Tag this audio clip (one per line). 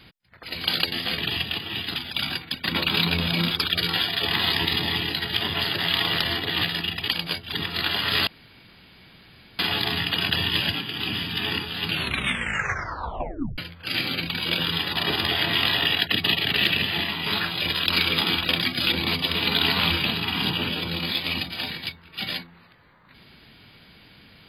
grinding
scrape
plastic-tube